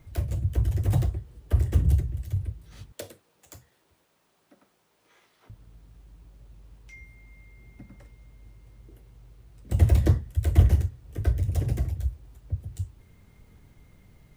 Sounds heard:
keyboard typing, phone ringing